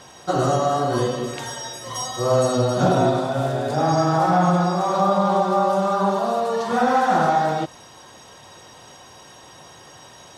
On a rainy morning I recorded this chant at the South Shaolin Temple in Fuzhou, China. Recorded on March 23, 2016.
► Was this sound useful? How about a coffee.